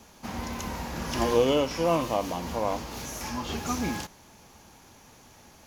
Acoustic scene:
restaurant